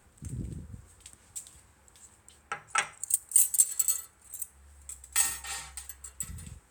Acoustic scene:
kitchen